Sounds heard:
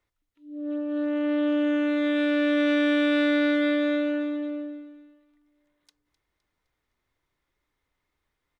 wind instrument and woodwind instrument, musical instrument, music